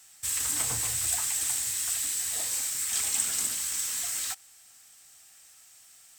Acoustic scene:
kitchen